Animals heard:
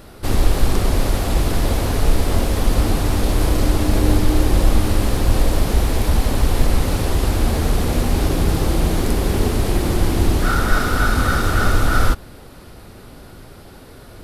American Crow